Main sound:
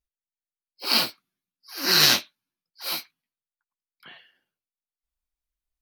sniff